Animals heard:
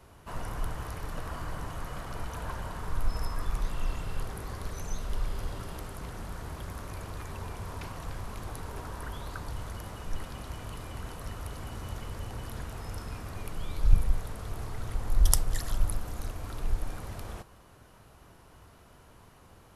Brown-headed Cowbird, Northern Cardinal, Red-winged Blackbird, Tufted Titmouse